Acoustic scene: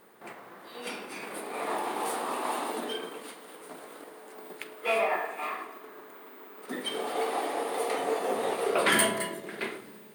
elevator